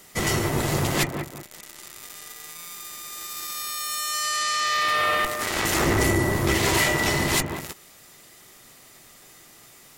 Heavy Steel Pipe 01 Glitch Slipping
The file name itself is labeled with the preset I used.
Original Clip > Trash 2.
cinematic, clang, clank, distortion, drop, hit, horror, impact, industrial, metal, metallic, metal-pipe, percussion, ping, resonance, ringing, scary, sci-fi, smash, steel, steel-pipe, strike, sustained